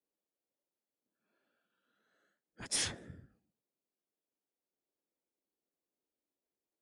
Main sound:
sneeze